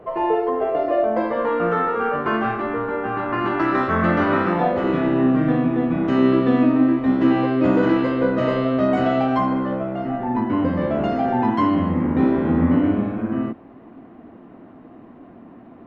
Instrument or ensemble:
solo piano